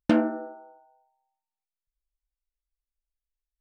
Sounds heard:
snare drum, drum, percussion, musical instrument, music